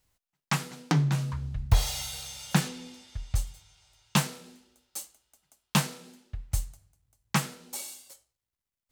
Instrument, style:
drum kit, rock